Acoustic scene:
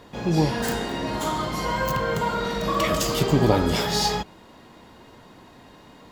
cafe